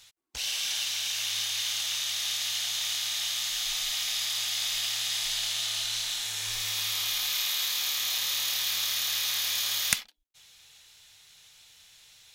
Electric razor 1 - normal mode
A recording of an electric razor (see title for specific type of razor).
Recorded on july 19th 2018 with a RØDE NT2-A.